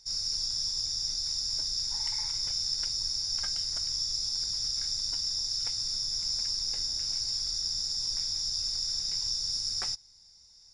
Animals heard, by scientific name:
Boana albopunctata